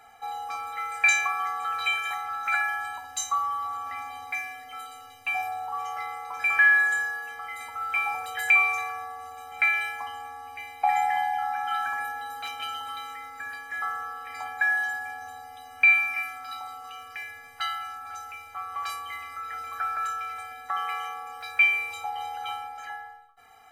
5.1 in file name is nothing to do with surround sound.